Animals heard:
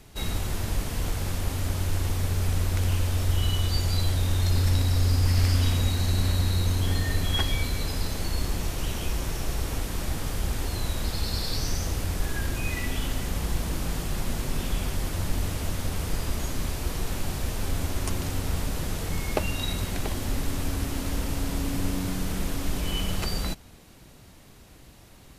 Black-throated Blue Warbler, Hermit Thrush, Red-eyed Vireo, Winter Wren